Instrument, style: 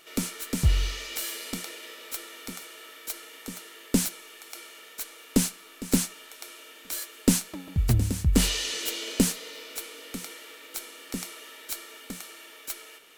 drum kit, jazz